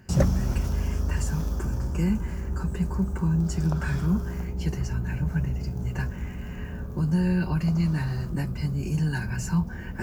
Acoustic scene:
car